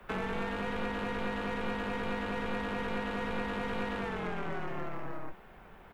loopable usermade engine
this thing is available to loop as well if you know how to make audio looped
any perpose is useable whatsoever..
created and uh remixed by me
ableton, loop, pitched